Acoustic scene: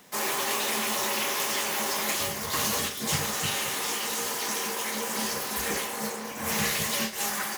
restroom